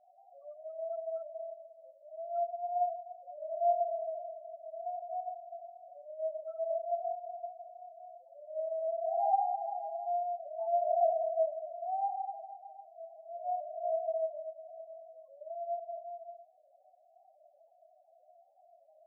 New Holland Honeyeaters (Phylidonyris novaehollandiae) slowed 32 times in edison.